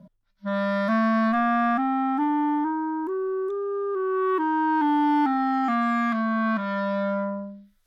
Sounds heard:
wind instrument and woodwind instrument, musical instrument, music